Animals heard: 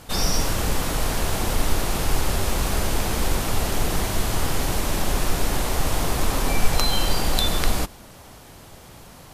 Black-throated Green Warbler, Hermit Thrush